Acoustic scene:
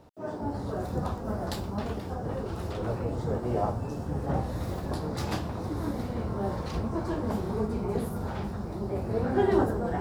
crowded indoor